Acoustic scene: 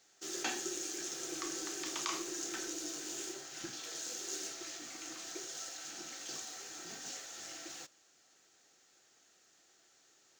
restroom